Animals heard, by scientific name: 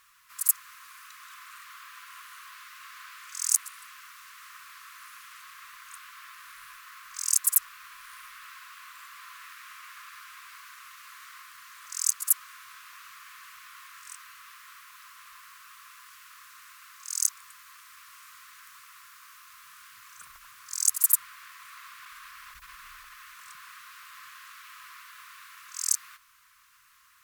Lluciapomaresius stalii